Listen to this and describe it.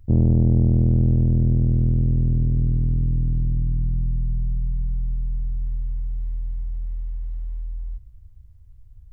Rhodes bass E
I recorded the lowest note of my Fender Rhodes, Mark VI, 73. With that special crunchiness